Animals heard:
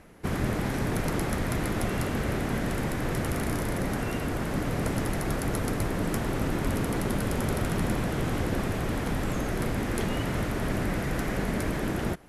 Tufted Titmouse, unidentified bird